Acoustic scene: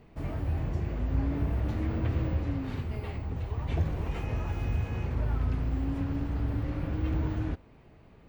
bus